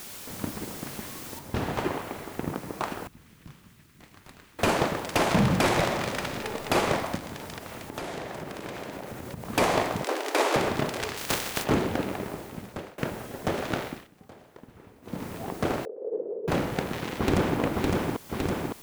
pirotecnia navidad1
one of my firsts catches with my h4n. 2011 Christmas above my house. Part II